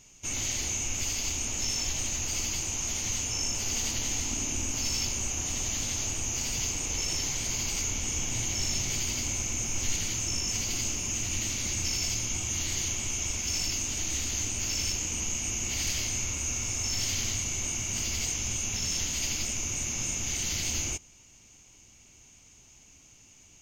A few minutes of ambiance, mostly crickets and cicadas, at around 10:00 PM on August 10, 2018, recorded in Jamestown, NC with an iPhone 8 and Shure MV88.